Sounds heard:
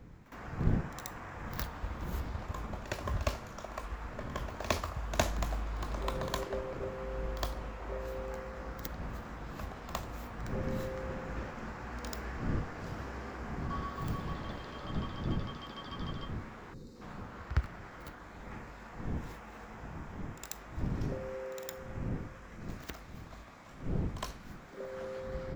keyboard typing, phone ringing